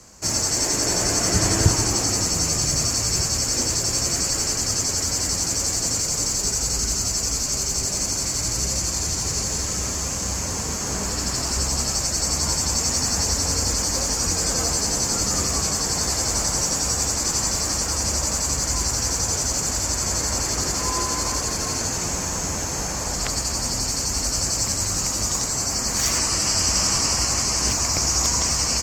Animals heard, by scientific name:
Lyristes plebejus